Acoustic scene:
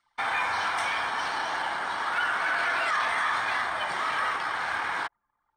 residential area